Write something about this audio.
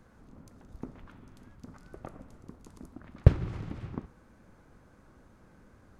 Warning: careful when listening, it gets loud!
July 4th. Recorded in the Midwest USA, where we adore our explosives. The omnis on my humble DR-05 did a pretty good job capturing the sheer depth of zillions of people blowing stuff up together :-).
You’ll hear: people having a party in the distance, a bonfire crackling on the right, a distant train blowing its whistle, and of course a lot of explosions. A couple of the big bangs clipped, but unsurprisingly, it made no audible difference.
It really wakes up when you apply some EQ to your liking. But I left it as is for everybody.